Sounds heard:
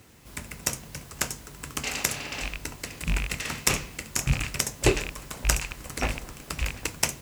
footsteps, keyboard typing